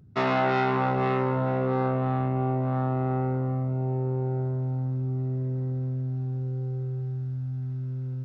Two octaves of guitar power chords from an Orange MicroCrush miniature guitar amp. There are two takes for each octave's chord.
distortion, guitar, chords, miniamp